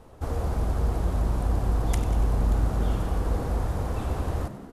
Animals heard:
Yellow-bellied Sapsucker